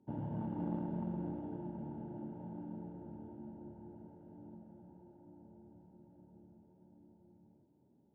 beautiful drone to give a suspense feeling